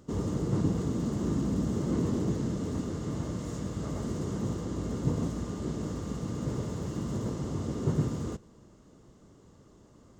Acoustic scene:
subway